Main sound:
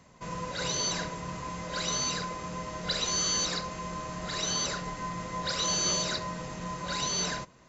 slide rail